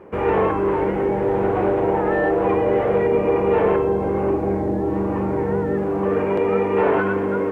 Gettysburg Soundtrack 2008
Special day in Gettysburg PA, sitting at the PUB & Restaurant watching all the cyclists and RV's go by.